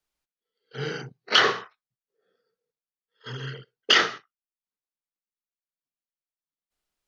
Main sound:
sneeze